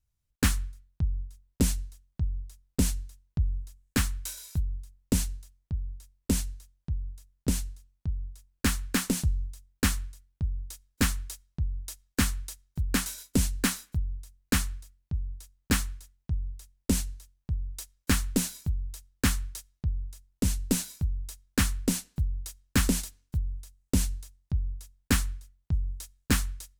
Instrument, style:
drum kit, rock